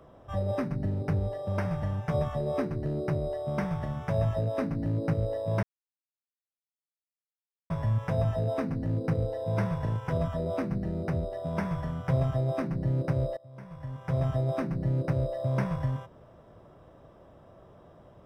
8 bit game loop 006 simple mix 1 short 120 bpm
120, bass, bit, drum, free, josepres, loops, synth